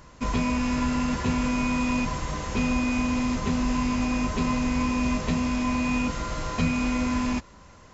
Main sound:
slide rail